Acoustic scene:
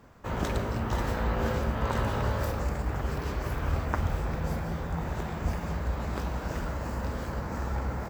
street